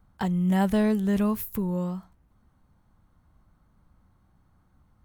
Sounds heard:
female speech and woman speaking, speech, human voice